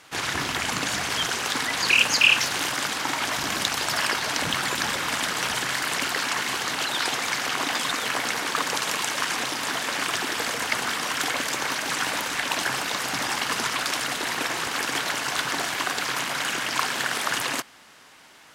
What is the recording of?
20070504.Sierra.stream.04
A stream in Sierra Morena (S Spain), bird calls in background
field-recording, nature, water